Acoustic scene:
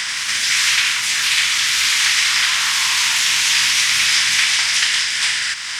restroom